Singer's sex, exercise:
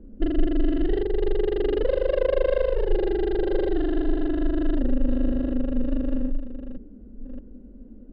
female, arpeggios